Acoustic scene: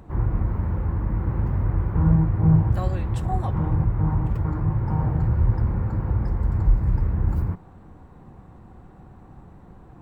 car